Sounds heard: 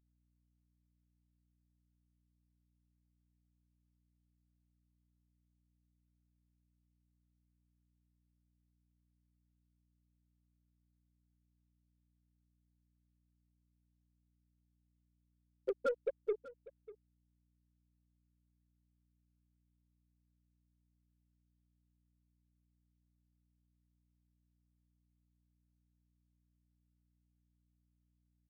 running water